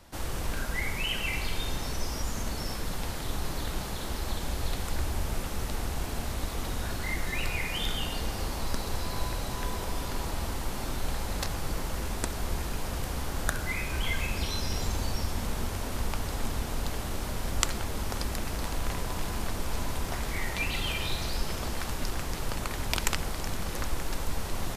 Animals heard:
Brown Creeper, Ovenbird, Swainson's Thrush, Winter Wren